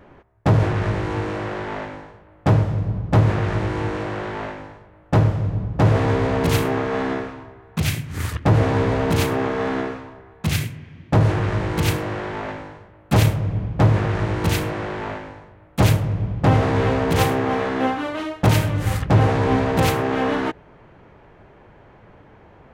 An epic orchestral cue suitable for a film / video game trailer or an intense scene. If you're going for the modern Hollywood sound, look no further.
Interwoven, pulsing strings, epic storm drum percussion, and all the brass BWAAAH you could ever need.
90bpm